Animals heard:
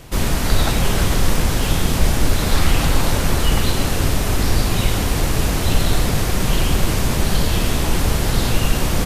Red-eyed Vireo